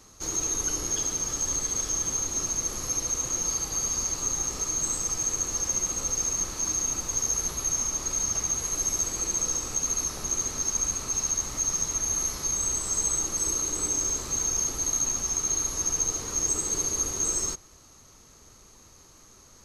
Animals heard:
unidentified bird